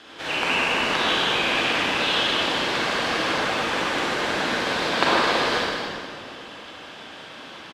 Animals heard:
Ovenbird, Scarlet Tanager